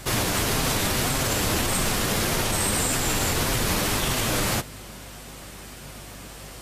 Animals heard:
Golden-crowned Kinglet